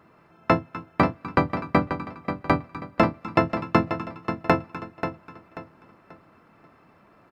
Summertime Stab
A little melody. It got kind of a fresh summer feeling in it!
120bpm, beach, chillout, delay, electronic, house, loop, melody, stab, summer, synthesizer